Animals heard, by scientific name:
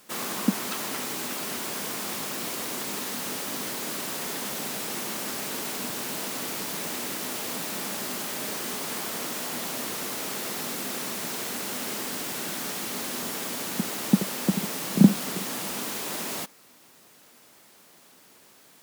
Chorthippus biguttulus